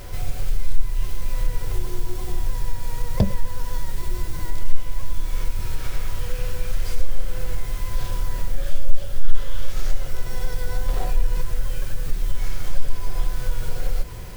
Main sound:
mosquito